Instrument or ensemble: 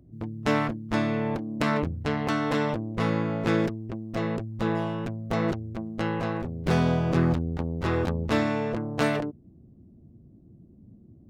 acoustic guitar